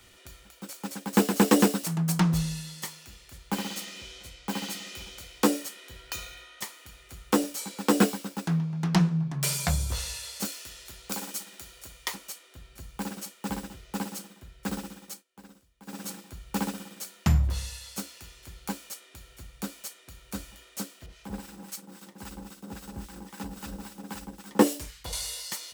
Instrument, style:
drum kit, latin